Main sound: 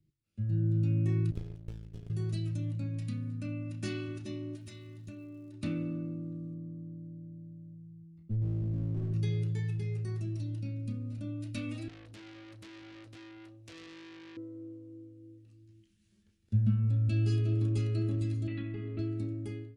guitar